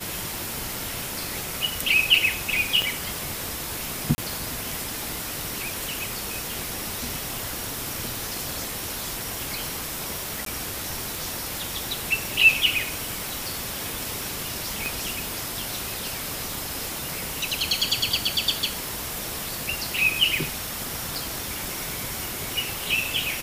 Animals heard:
Common Bulbul, Mariqua Sunbird